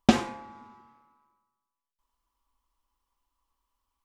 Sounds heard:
snare drum, drum, percussion, musical instrument, music